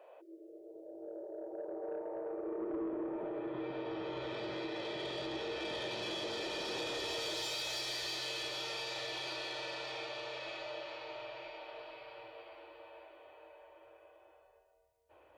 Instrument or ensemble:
suspended cymbal